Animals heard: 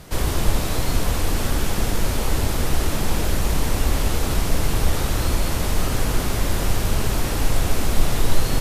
Eastern Wood pewee